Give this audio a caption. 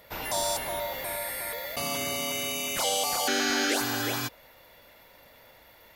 Mechanisms 2 mgreel - Do Sheep Dream Of Electric Androids
2 minute 04 second reel from my track “Do Sheep Dream Of Electric Androids?” from my album Mechanisms 2. This reel has 6 splices.
Machina, synth, modular, morphagene, mechanisms, HyperEx